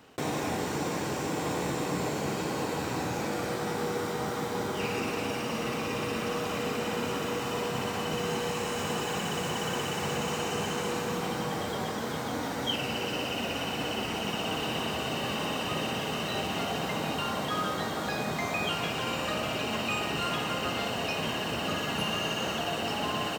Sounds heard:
bell ringing, phone ringing, vacuum cleaner